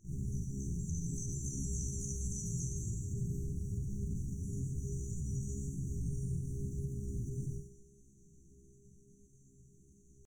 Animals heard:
Common Yellowthroat, Northern Cardinal, Ovenbird